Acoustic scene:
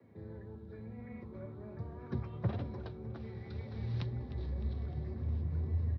car